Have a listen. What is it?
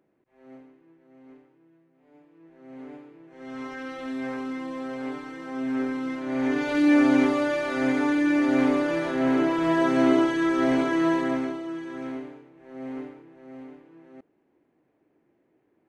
string with main theme